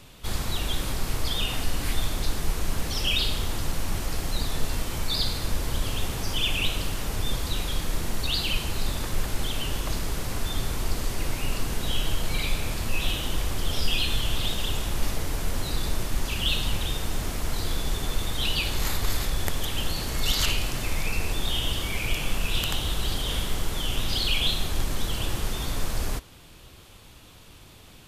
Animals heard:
Red-eyed Vireo, Scarlet Tanager, Winter Wren